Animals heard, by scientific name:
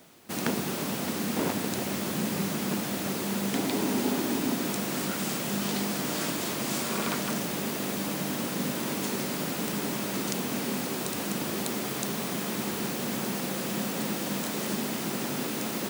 Chorthippus eisentrauti